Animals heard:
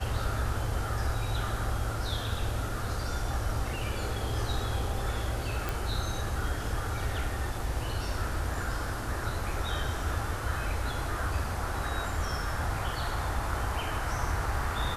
American Crow, Gray Catbird